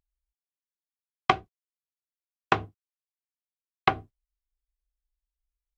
Open Toiletseat
Tested out my new Zoom F8 with a Slate Digital ML-2 Cardiod Smallcondenser-Mic. I decided to record different sounds in my Bathroom. The Room is really small and not good sounding but in the end i really like the results. Cheers Julius
bathroom, clang